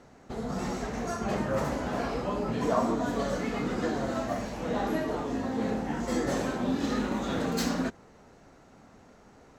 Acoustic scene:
crowded indoor